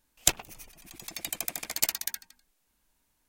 Queneau Douing 05
battement de regle sur le bord d'une table
bizarre, douing, metal, psychedelic, vibrate